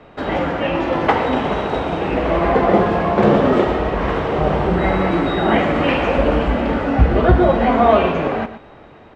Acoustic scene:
subway station